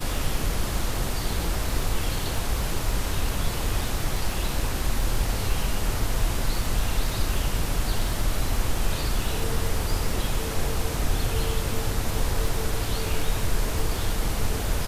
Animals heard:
Red-eyed Vireo